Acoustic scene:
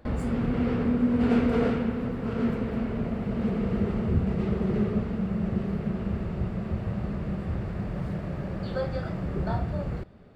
subway